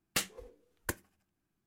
Crossbow Firing and Hitting Target
Sound of crossbow firing and impacting its target. Combination of samples from this pack. Originally recorded these for a University project, but thought they could be of some use to someone.
arrow, bow-and-arrow, cross-bow, crossbow, foley, hit, impact, shooting, shot, swish, swoosh, target, video-game, videogame, weapon, whoosh